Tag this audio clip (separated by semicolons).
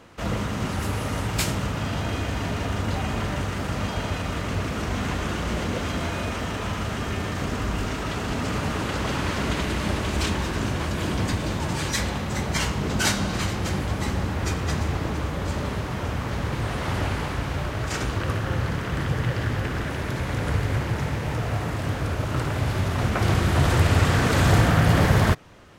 Castellammare-del-golfo; leaves-rustling; nature; sea